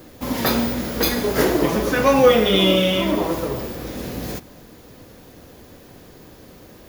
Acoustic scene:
cafe